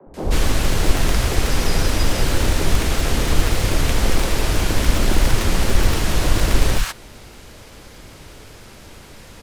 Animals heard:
Yellow-rumped Warbler